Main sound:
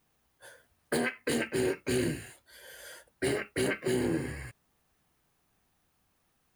throat clearing